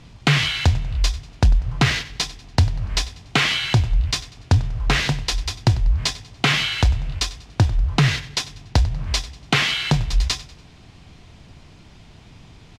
This is part of a remix pack of a small selection of beats by Brian Transeau beats, Available in the 'One Laptop Per Child / Berklee Sample Poo'l.
Inspired by the rhythms i wanted to create some beat downtempo beats starting from faster loops. So, remix consist in additional processing that give at least that oldschool triphop feel: each beat was pitched down, filtered hp-lp, reverberated or delayed, distorted/phattened/crushed, normalized to -0.1